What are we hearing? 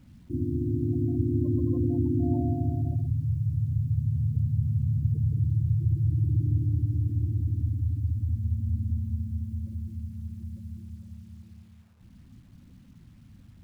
shakuhachi grave
shakuhachi processed sample remix
attack, transformation